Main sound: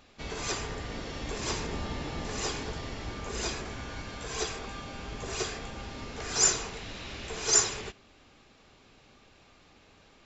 slide rail